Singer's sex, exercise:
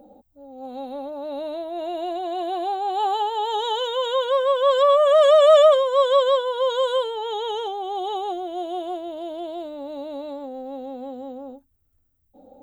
female, scales